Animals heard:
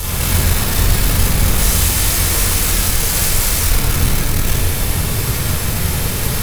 Hawaii Amakihi